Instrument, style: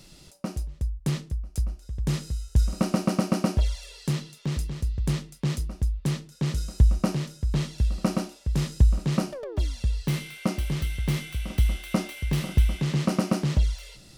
drum kit, rock